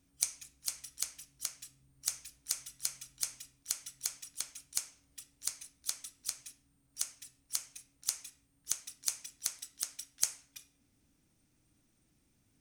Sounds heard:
scissors, domestic sounds and home sounds